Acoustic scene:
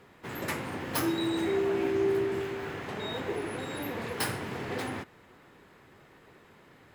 subway station